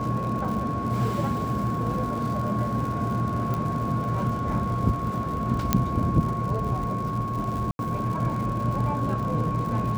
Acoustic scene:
subway station